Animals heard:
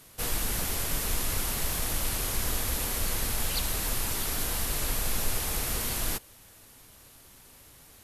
House Finch